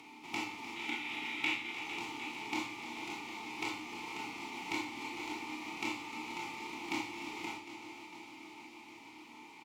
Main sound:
valve